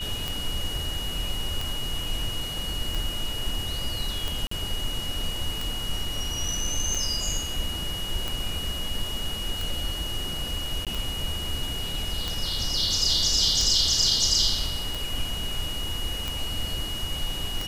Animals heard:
Black-throated Green Warbler, Eastern Wood pewee, Ovenbird